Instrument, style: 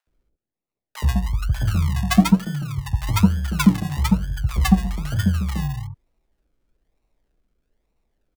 drum kit, pop